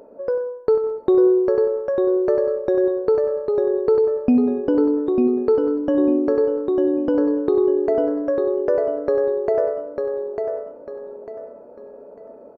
night ringtone/alarm sound
melancholic, mobile, musical-box, song, cell, ring-tone, melody, music-box, cute, telephone, musical, cellphone, loop, night, ambient, musicbox, music, alert, dream, ringtone, sample, tune, simple, ring, dreamlike, android, sad, easy, phone, bgm